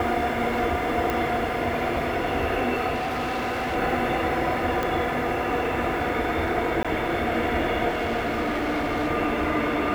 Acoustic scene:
subway